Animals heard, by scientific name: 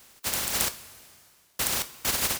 Microcentrum rhombifolium